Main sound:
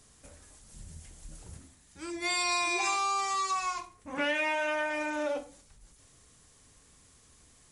sheep or goat bleat